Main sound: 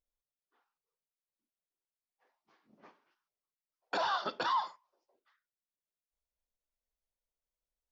cough